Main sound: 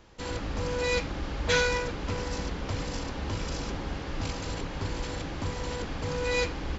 slide rail